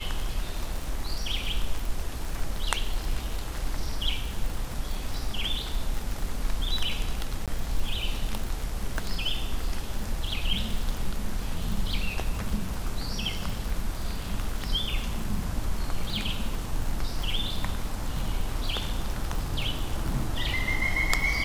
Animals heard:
Pileated Woodpecker, Red-eyed Vireo